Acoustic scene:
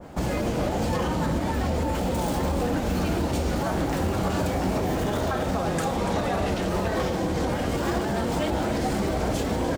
crowded indoor